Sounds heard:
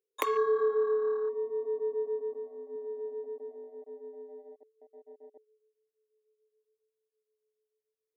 chink and clink, glass